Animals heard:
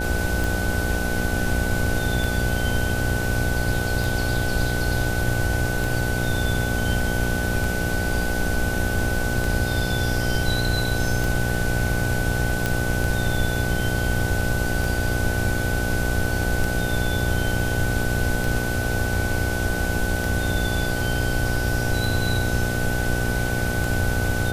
Black-capped Chickadee, Black-throated Green Warbler, Ovenbird